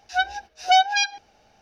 Honk! (Vintage Bicycle Horn)
A vintage bicycle horn. Recorded with mobile phone.